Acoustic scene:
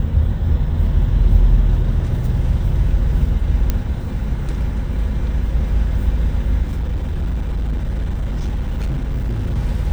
car